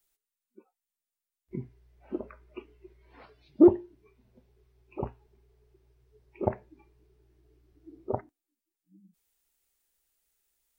Sounds of drinking, or swallowing.
use this for any of your drinking or swallowing sound needs.
gulp, drink, swallow